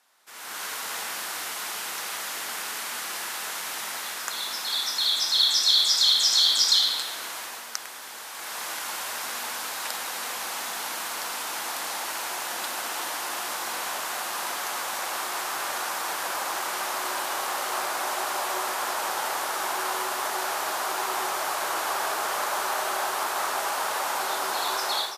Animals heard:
Ovenbird